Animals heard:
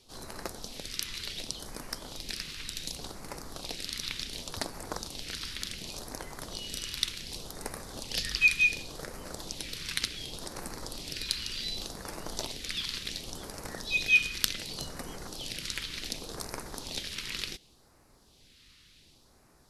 Iiwi